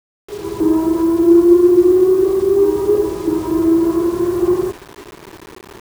Rocket alarm KAV
Stereo rocket-attack exterior recorded at KAV (Kandahar Air Field, Afghanistan)
I have recorded this sound when I was in Afghanistan to film the Dutch Air Force. I was for 8 days on the compound and experienced 4 times a "rocket attack alarm situation". This recording was the 4th !
rocketalarm, alarm